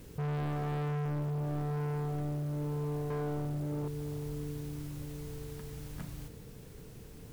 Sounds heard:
strum, guitar, plucked string instrument, musical instrument, music